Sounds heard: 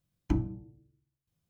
bowed string instrument, musical instrument, music